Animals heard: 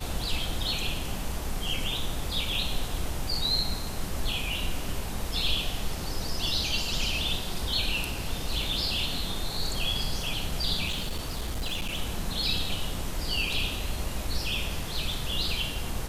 Black-throated Blue Warbler, Chimney Swift, Eastern Wood pewee, Red-eyed Vireo